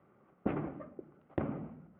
banging screen door